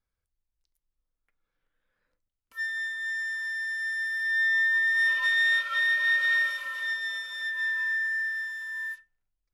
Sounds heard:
wind instrument and woodwind instrument, musical instrument, music